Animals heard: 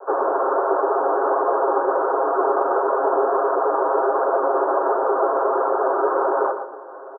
American Robin, Blue-headed Vireo